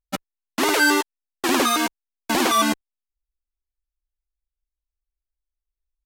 Arpeggiated Bleep Sequence
This short melodic sequence was made using NI Massive and is constructed of a simple arpeggio pattern at 140bpm.
bleeps, synthesis, game, arps, massive, oldschool, FX, sounddesign, 140bpm, retro, arpeggio, bleep, 140